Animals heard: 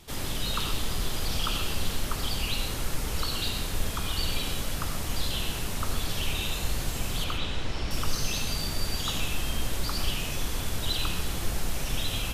Black-throated Green Warbler, Ovenbird, Red-eyed Vireo, Unknown Mammal